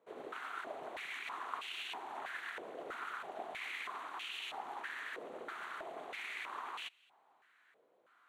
Murmuring, babbling, burbling and brawling brooks in the Black Forest, Germany.OKM binaurals with preamp into Marantz PMD 671.
water, forest, flowing, brook, creek